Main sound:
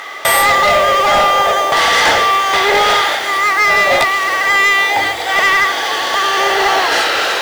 mosquito